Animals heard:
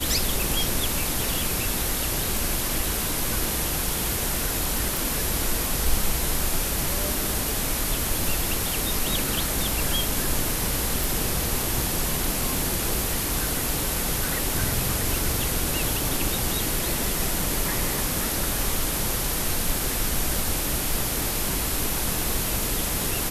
Hawaii Amakihi, House Finch